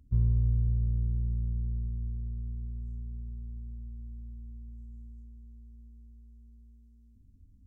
TUNE electric bass